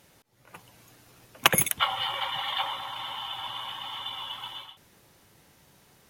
Car turning on sound
A sound of a car starting its engine
It's also known as a car ignition sound
The RPM values of any car engine (when turned on): Low - 1000 RPM, High - 7000 RPM